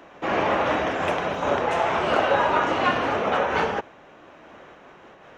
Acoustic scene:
subway station